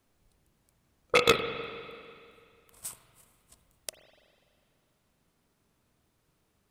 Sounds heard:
burping and eructation